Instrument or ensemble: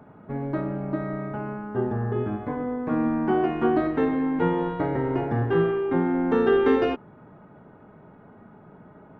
solo piano